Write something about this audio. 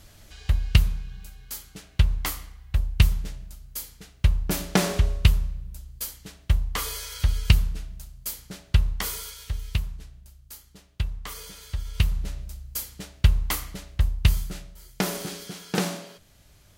Song5 DRUMS Do 3:4 80bpms
80, beat, blues, bpm, Chord, Do, Drums, HearHear, loop, rythm